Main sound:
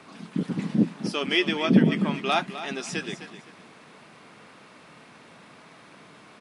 speech